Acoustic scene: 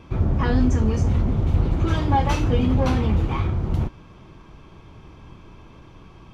bus